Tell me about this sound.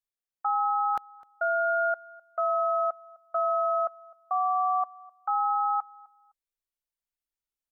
DORLEANS danielle 2019 2020 phonekey
I created a DTMF tone with an amplitude of 0.8 and a tone/silence ratio of 550 and during 7s. Then I amplified 1.3 db sound. And finally I multiplied the speed of 0,960
key, number, phone